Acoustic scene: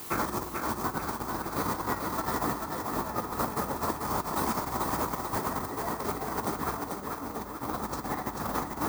park